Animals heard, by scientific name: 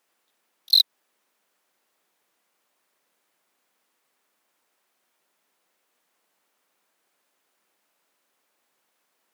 Eugryllodes pipiens